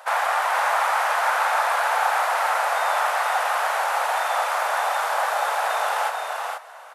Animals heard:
Blue Jay